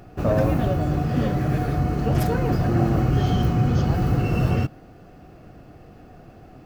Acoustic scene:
subway